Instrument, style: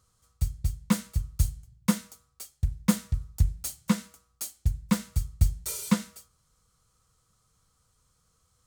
drum kit, rock